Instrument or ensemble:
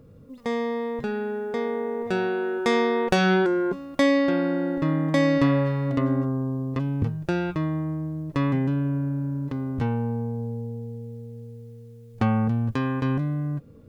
acoustic guitar